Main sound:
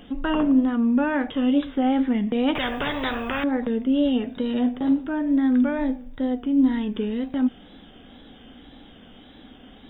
mosquito